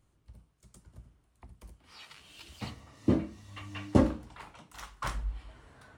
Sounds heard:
keyboard typing, window open close